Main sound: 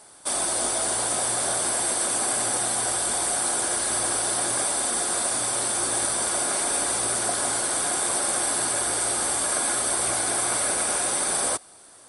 fire